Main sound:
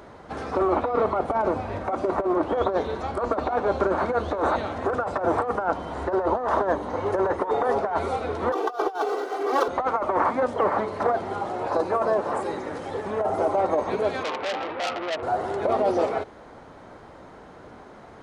speech